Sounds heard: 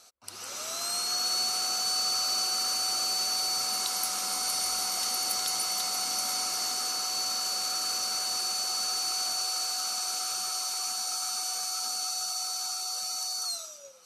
keychain, vacuum cleaner